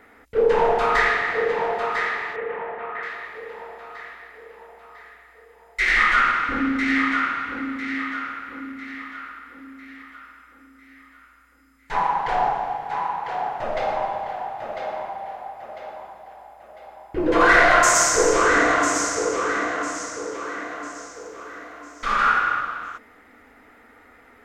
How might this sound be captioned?
I invented a sound on a Yamaha DX-7 synth and then added echo in Garageband. Used for a book on tape.
creepy, echo, noise, synthesiser